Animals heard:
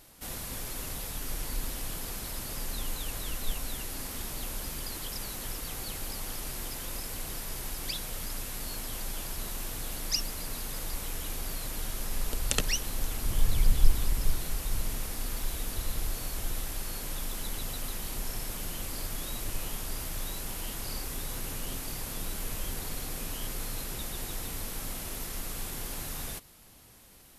Eurasian Skylark, Hawaii Amakihi